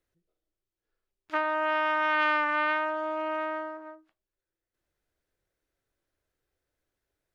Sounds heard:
trumpet, brass instrument, musical instrument, music